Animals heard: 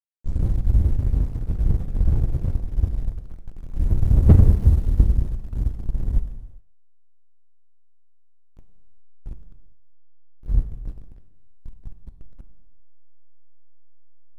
Canada Goose